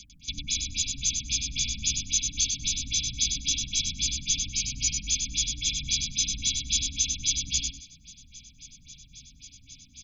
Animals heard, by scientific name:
Leptodactylus notoaktites